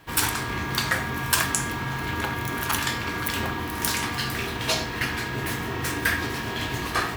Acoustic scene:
restroom